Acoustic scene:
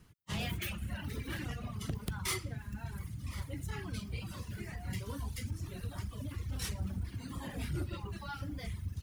restaurant